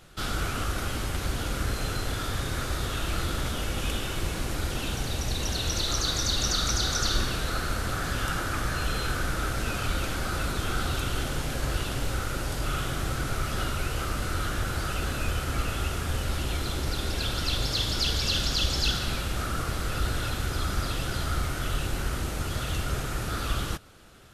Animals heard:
American Crow, Ovenbird, Red-eyed Vireo, Veery